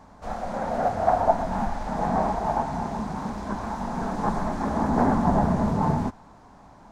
Fighter jet at night 06
File 6 / 10. F-16 Fighting Falcon flying low after midnight near Varde, in Denmark. F-16 pilots are practising dogfight and night flying all night through. This was cut out of a two hour long recording, there's a lot of wind at some points, but one definitely can hear the jets clearly. This lets you hear how it sounds when an F-16 passes by almost exactly over you. There's a good doppler effect and a nice depth to this recording.
Recorded with a TSM PR1 portable digital recorder, with external stereo microphones. Edited in Audacity 1.3.5-beta on ubuntu 8.04.2 linux.